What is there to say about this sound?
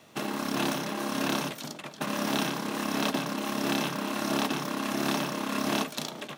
Broken printer, stalled machine
Broken printer trying to print
broken, error, fax, jammed, machine, printer, stalled